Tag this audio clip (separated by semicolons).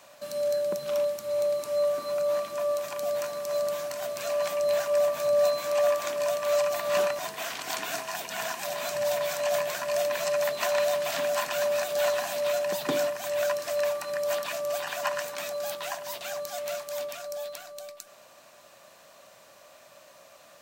Belgium; Brussels; Jans; Molenbeek; Regenboog; Sint; Soundscape